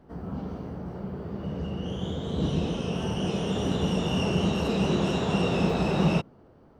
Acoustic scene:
subway station